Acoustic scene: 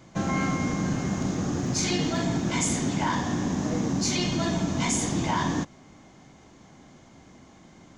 subway